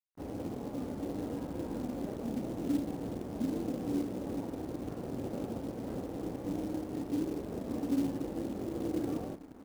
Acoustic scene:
subway station